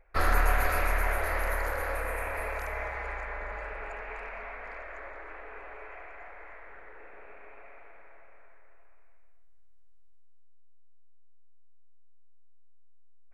Alien Icewind 5
Tweaked percussion and cymbal sounds combined with synths and effects.
Ambience, Sound, Noise, Effect, Gas, Machine, Deep, Wind, Alien, SFX, Air, Artificial